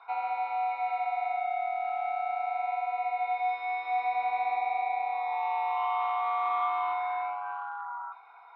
dbass made S48 04a mellow dtune
just a tweaked bit of electric bass
beat, processed